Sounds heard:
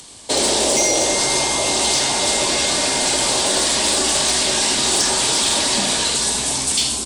phone ringing, running water, toilet flushing